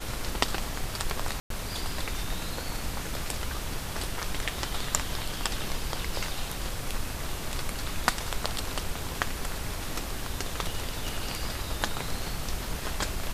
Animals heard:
Eastern Wood pewee, Ovenbird